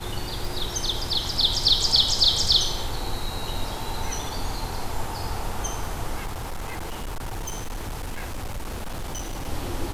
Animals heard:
Ovenbird, Red-breasted Nuthatch, Rose-breasted Grosbeak, Winter Wren